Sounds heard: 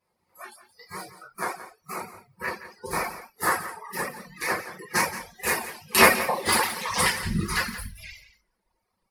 walk and footsteps